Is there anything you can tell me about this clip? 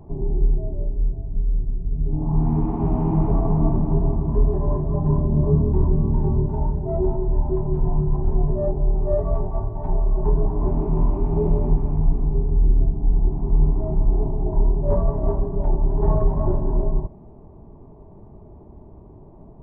A nice Ambient i´ve made with padshop-pro.
If you wanna use it for your work just notice me in the credits.
For individual sounddesign or foley for movies or games just hit me up.